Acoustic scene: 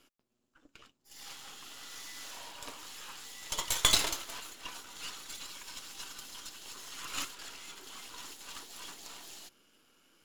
kitchen